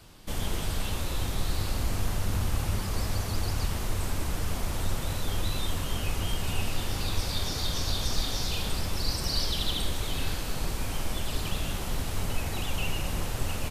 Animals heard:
Black-throated Blue Warbler, Chestnut-sided Warbler, Mourning Warbler, Ovenbird, Red-eyed Vireo, Rose-breasted Grosbeak, Veery